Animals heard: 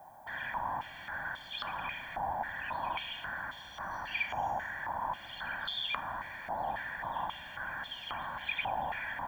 Black-throated Green Warbler, Red-eyed Vireo